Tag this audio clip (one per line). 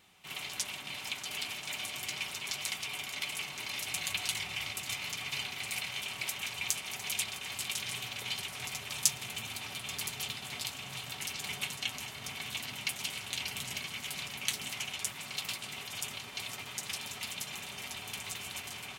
field-recording
lightning
nature
rain
rainstorm
storm
Summer
thunder
thunderstorm
weather